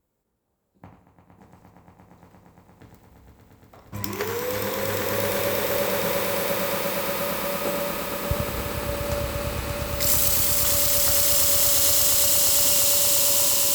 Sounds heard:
footsteps, running water, vacuum cleaner